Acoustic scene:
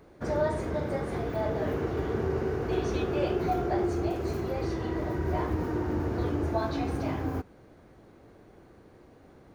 subway